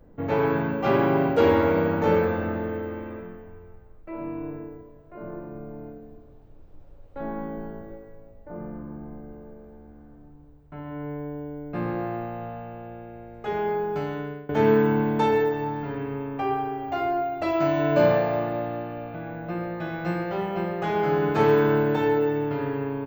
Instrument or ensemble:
solo piano